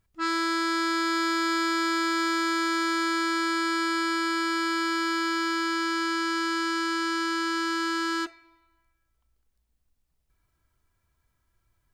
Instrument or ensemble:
accordion